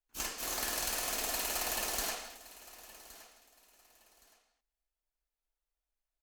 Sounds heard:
mechanisms, tools